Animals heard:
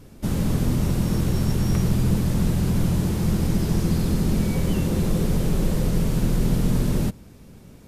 Black-throated Green Warbler, Dark-eyed Junco, Hermit Thrush